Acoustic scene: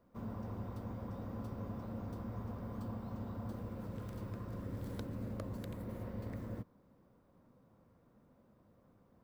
bus